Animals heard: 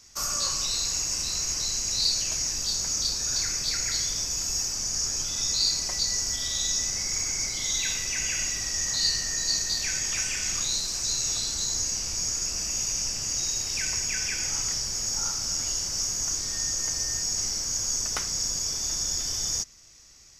Buff-breasted Wren, Pygmy Antwren, Rufous-fronted Antthrush